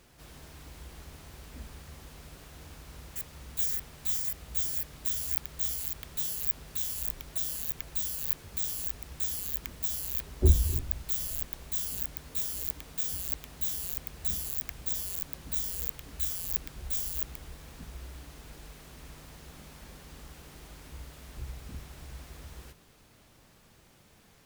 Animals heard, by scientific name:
Isophya kraussii